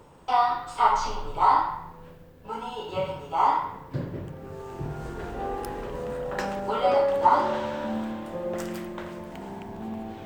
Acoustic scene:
elevator